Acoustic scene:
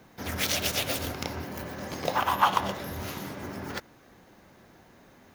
restroom